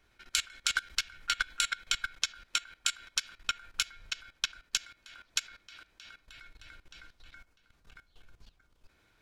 small chain wrap around metal gate bars like locking it various1
small chain wrap around metal gate bars like locking it various
metal, lock, bars, gate, wrap, chain, small